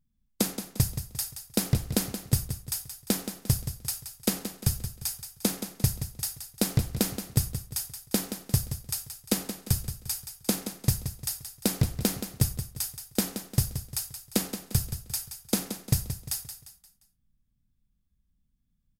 13-8 beat a extended
A drum pattern in 13/8 time. Decided to make an entire pack up.
8, 13, kit, 08, 13-08, pattern, 13-8, drum